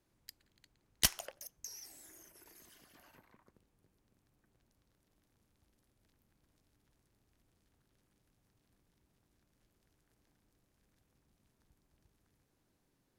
Open-Beer can 090906
Opening a can of Guiness. Ahhhh. Tascam DR-100.
beer, fizz, fuzz